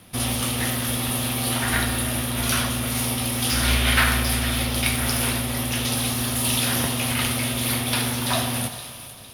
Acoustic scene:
restroom